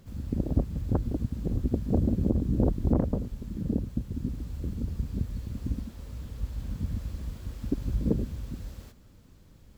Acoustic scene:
park